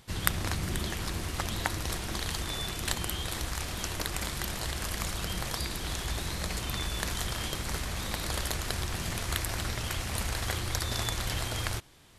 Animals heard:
Black-capped Chickadee, Eastern Wood-Pewee, Red-eyed Vireo